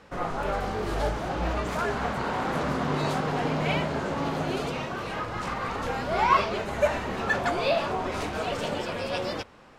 crowd ext busy outside metro entrance footsteps shoes scrapes sidewalk movement passing voices and shouts and light traffic Montreal, Canada
busy, Canada, crowd, entrance, ext, metro, Montreal